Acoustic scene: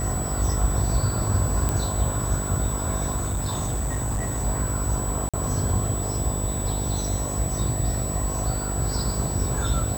park